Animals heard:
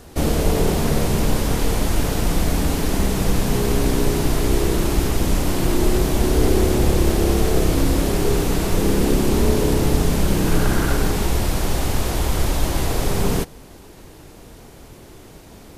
Downy Woodpecker